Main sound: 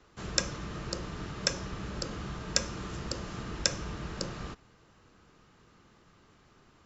valve